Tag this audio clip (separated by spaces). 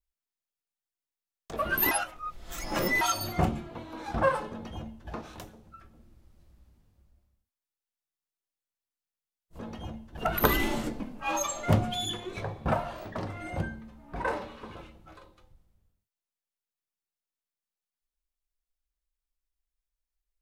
closing cowboy door field-recording opening saloon sheriff slam west western